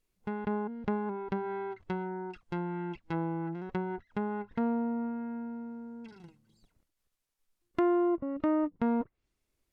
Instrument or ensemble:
acoustic guitar